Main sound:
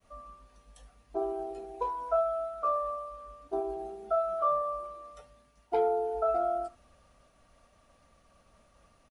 piano